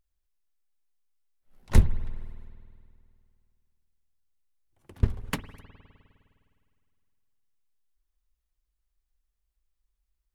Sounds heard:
motor vehicle (road), vehicle